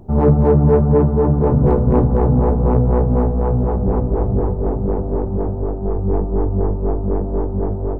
006 wobble melody
Here is a sub bass sample generated in SC
supercollider, wobble, low